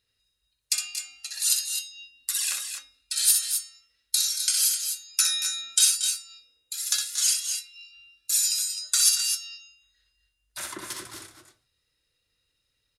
Sword , blade ring and scrape
Blade/sword sound-like sounds recorded with kitchen ware. Drop a link if you use it anywhere, i would love to check it :)
blade, knife, metal, scrape, sharpen, steel, sword